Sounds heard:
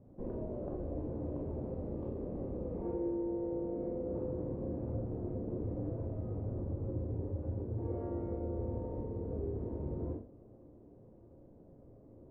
church bell, bell